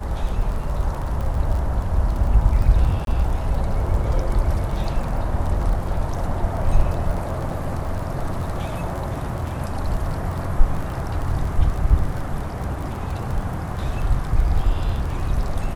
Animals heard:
Common Grackle, Killdeer, Red-winged Blackbird, White-breasted Nuthatch